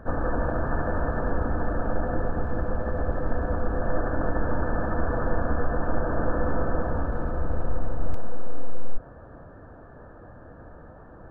An attempt to produce a sound that could be tectonic plates shifting. Fragments of field recordings heavily processed. Original sounds are draggin log on wood, mixed with fingernails on a black board.
landmass, tectonic, earth, grinding